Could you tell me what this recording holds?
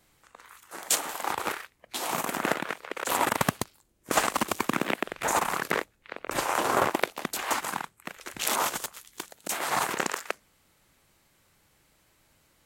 Walking in the snow.
walking, Panska, footsteps, snow